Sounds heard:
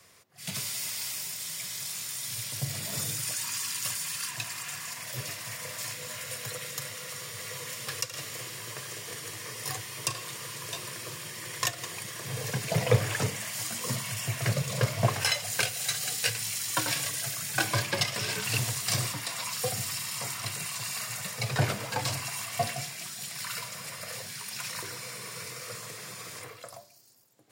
cutlery dishes, running water